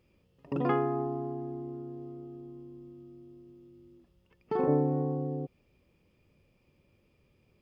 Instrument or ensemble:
electric guitar